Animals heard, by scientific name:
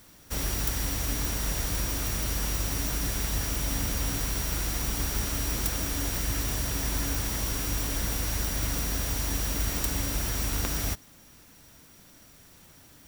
Poecilimon superbus